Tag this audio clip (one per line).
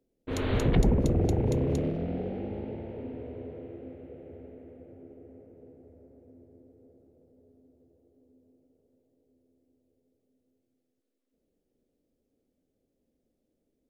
machine
on-off
artificial
fx
off
science-fiction
sfx
turn
sci-fi